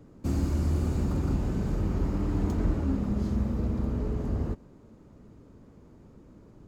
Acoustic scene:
bus